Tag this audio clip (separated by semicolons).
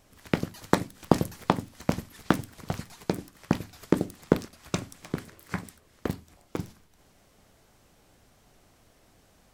footstep; footsteps; step; steps